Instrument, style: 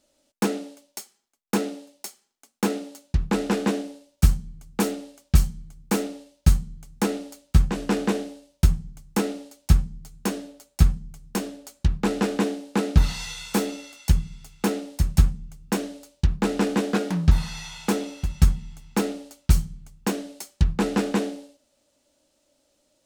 drum kit, rock